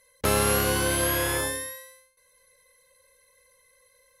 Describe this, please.
OB-8 synthesizer chord with pitch bend.